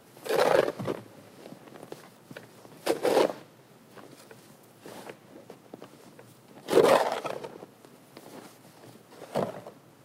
Shoveling snow at a silet parking lot. Recorded with a Zoom H1.